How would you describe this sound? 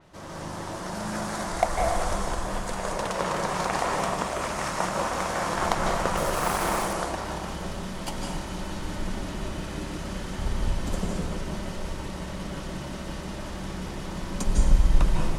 Car drives up on a gravel road, stops and door opens, person steps out